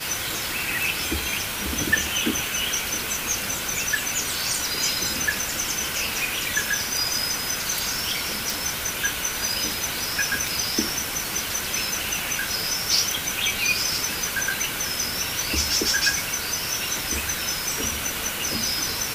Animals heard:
African Paradise-Flycatcher, Red-fronted Tinkerbird, Tawny-flanked Prinia